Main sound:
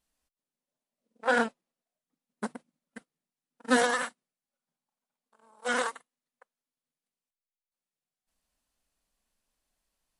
insect buzz